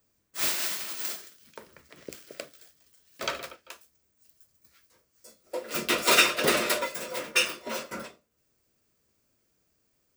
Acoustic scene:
kitchen